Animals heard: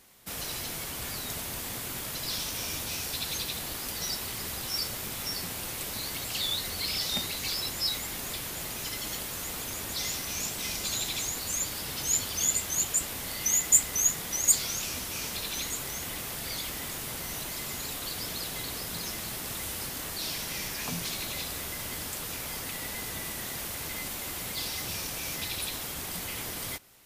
Meyer's Parrot, Red-cheeked Cordonbleu